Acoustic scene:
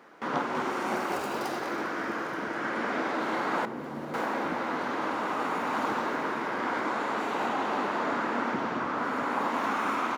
street